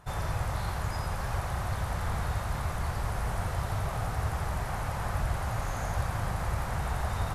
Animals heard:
Song Sparrow